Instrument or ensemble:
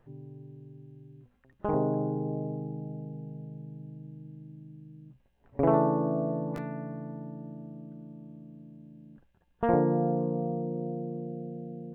electric guitar